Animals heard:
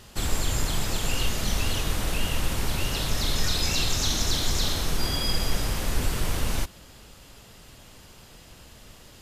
Black-capped Chickadee, Black-throated Green Warbler, Great Crested Flycatcher, Ovenbird